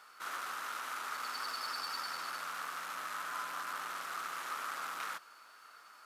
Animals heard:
Dark-eyed Junco